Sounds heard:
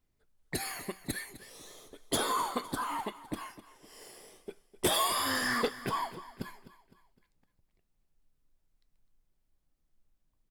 cough, respiratory sounds